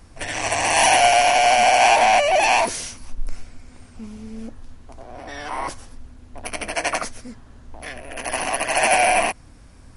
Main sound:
crying